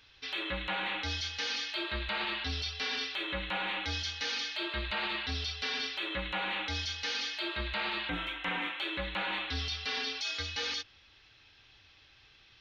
Random Sounds Breakbeat Loop
sounds, effected, breakbeat